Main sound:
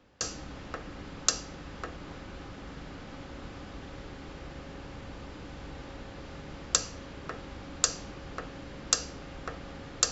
valve